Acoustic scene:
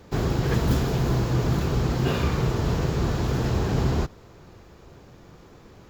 subway